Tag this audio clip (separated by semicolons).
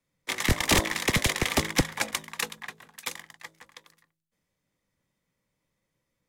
dropping; plastic; request